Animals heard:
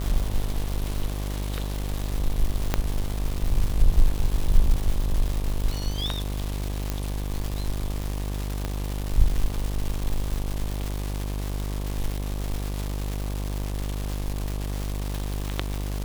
Hawaii Amakihi